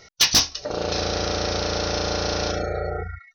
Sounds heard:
tools